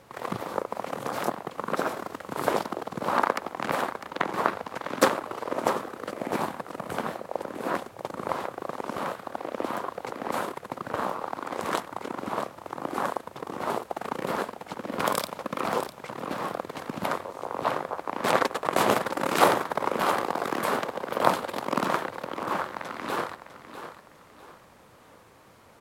Steps In Snow 2 - Schritte Im Schnee 2
Steps on icy snow, very crunchy.
Sounds also very interesting using a flanger :)